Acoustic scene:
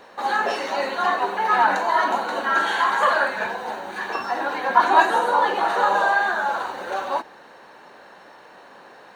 cafe